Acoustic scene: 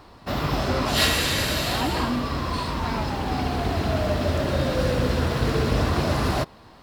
street